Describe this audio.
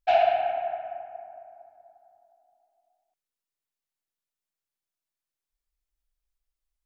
rim shot 1
a dark and distorted rim shot sound
dark, distorted, hit, reverb, rim, sample, shot, sound, wave